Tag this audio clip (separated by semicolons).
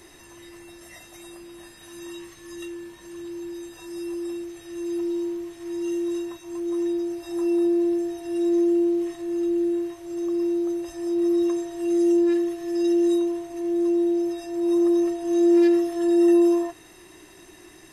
domestic-sounds; field-recording; instrument; tibetan-bowl; vibration